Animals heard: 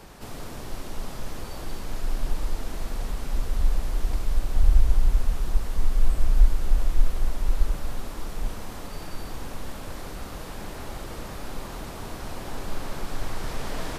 Black-throated Green Warbler